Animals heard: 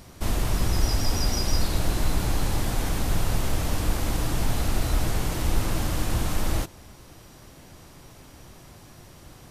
Yellow-rumped Warbler